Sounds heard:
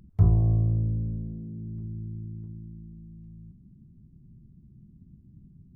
bowed string instrument, musical instrument, music